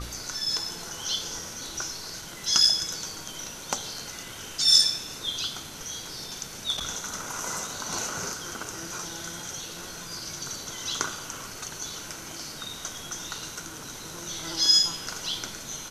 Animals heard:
Apapane, Hawaii Creeper, Iiwi